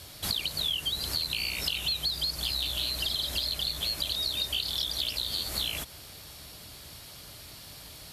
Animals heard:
Eurasian Skylark